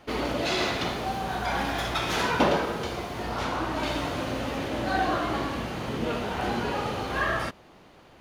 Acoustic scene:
restaurant